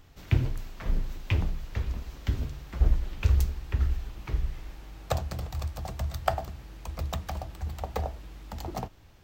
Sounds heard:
footsteps, keyboard typing